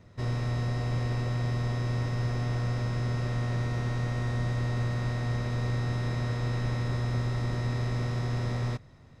metro subway Montreal electric hum with fluorescent light buzz
hum, light, fluorescent, buzz, metro, Montreal, electric, subway